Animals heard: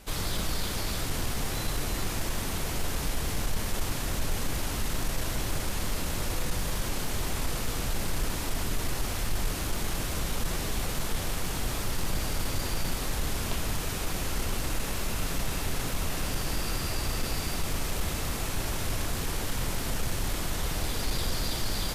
Black-throated Green Warbler, Dark-eyed Junco, Northern Flicker, Ovenbird